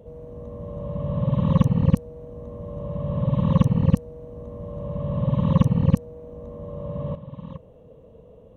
hitting the neck of the bass guitar with my hand (pitch manipulated)
I manipulated the original source sound using reverb(space designer), bounced it, imported to the logic again and reversed it.